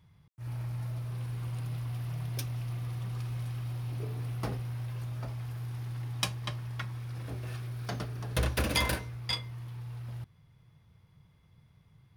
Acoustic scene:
kitchen